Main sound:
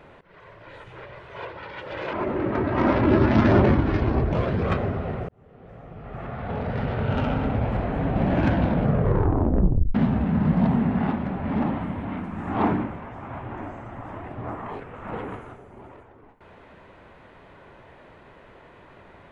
airplane